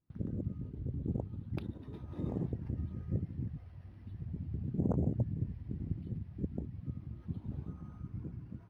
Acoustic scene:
park